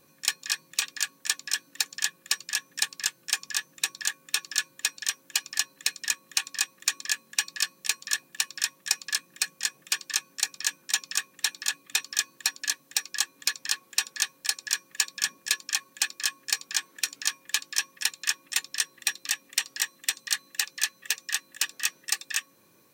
20090405.clock.mono.dry
clock ticking. Sennheiser MKH 60 into Shure FP24 preamp, Edirol R09 recorder
tic, machine, time, timer, clock, ticking, tac